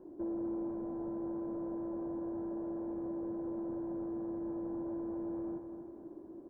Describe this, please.
just a clip of my shopvac while I was vaccuming my studio :)